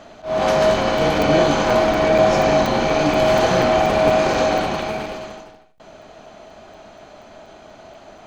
Sound produced when deploying a projector screen
This sound was recorded at the Campus of Poblenou of the Pompeu Fabra University, in the area of Tallers in the Classroom number 54.030. It was recorded between 14:00-14:20 with a Zoom H2 recorder. The sound consist in a noisy tonal signal of the screen mechanism being deployed. Due tp a failure in the recording, some electromagnetic interference were captured.
campus-upf, classroom, deploying, projector, screen, UPF-CS12